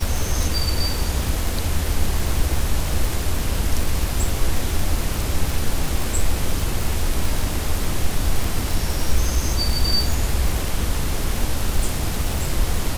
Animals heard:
Black-throated Green Warbler